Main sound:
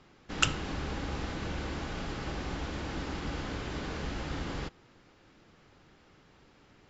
valve